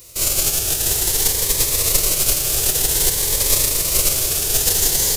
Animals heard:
Blackburnian Warbler, Golden-crowned Kinglet